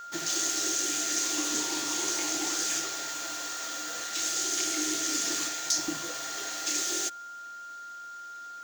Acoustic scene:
restroom